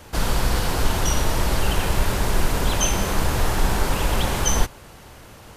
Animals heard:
Red-eyed Vireo, Rose-breasted Grosbeak